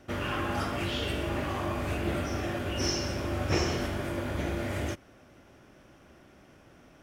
Soundscape from around my apartment during the scorching-hot summer months in Nantong, Jiangsu, China.